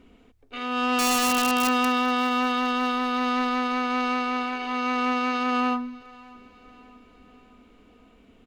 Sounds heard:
bowed string instrument, musical instrument, music